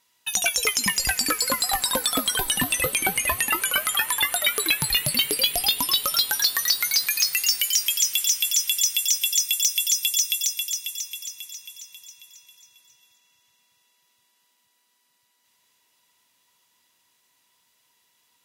Synth bells bent with delay.
bells, liquid, metallic, synth